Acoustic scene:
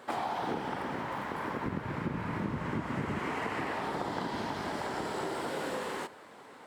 street